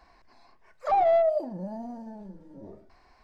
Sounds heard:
dog, domestic animals and pets, animal